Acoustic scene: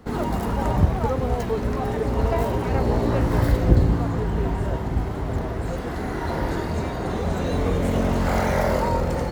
street